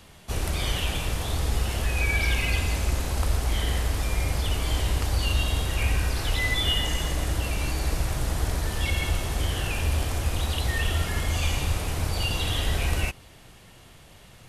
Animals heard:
Red-eyed Vireo, Wood Thrush, unidentified bird